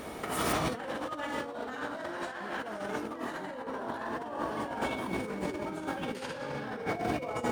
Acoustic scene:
crowded indoor